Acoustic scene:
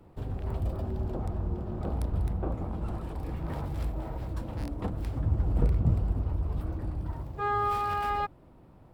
bus